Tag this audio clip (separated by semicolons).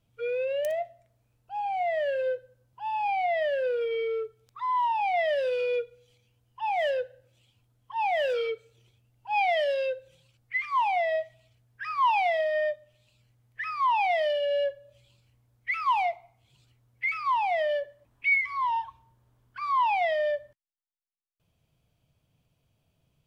down; drooping; fall; falling; slide; up